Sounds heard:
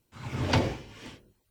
drawer open or close, domestic sounds and home sounds